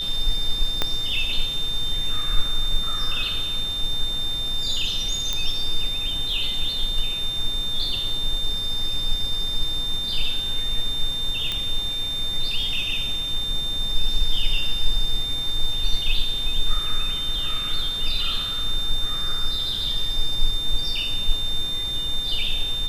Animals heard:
American Crow, Brown Creeper, Pine Warbler, Red-eyed Vireo, Scarlet Tanager, Wood Thrush